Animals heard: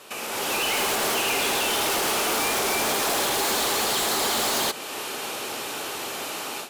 American Robin, Ovenbird, Red-eyed Vireo, Tufted Titmouse